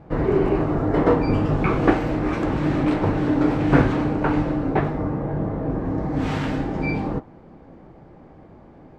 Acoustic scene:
elevator